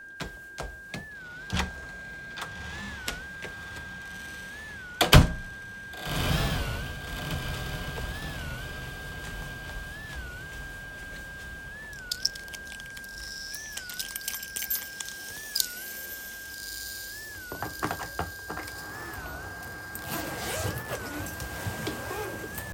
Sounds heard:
door open close, footsteps, keychain